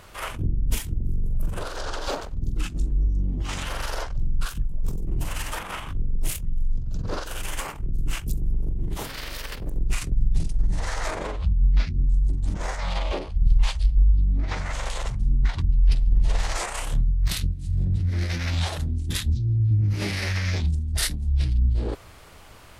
Morph Neuro Bass
Generic bass processed with foley using Zynaptiq Morph 2, and then resampled and sent through that again, but with a timestretched version of itself.